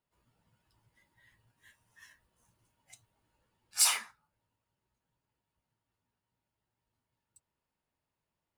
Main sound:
sneeze